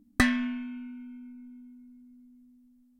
Hitting a large pot lid
bang, hit, kitchen, lid, metal, pot